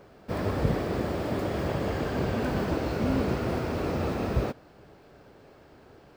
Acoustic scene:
park